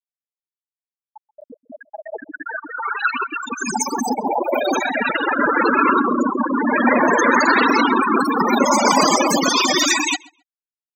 cars passing on wet road
Recording cars as they pass on a wet street. March 3, 10 PM.
car, cars, field-recording, night, passing, road, traffic, wet